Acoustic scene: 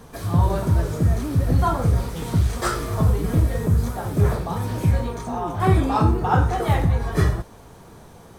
cafe